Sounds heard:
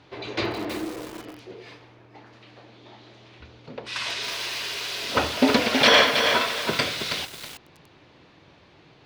cutlery dishes, running water